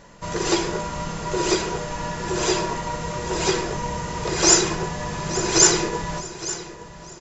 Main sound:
slide rail